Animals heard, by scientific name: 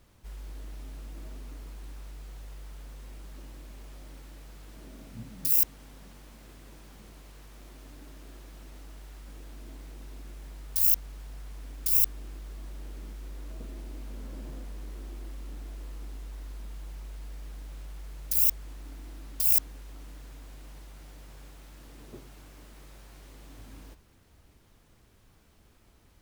Rhacocleis germanica